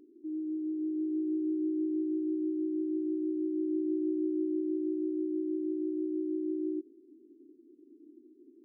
Theremin swells (pitch is around an Eb)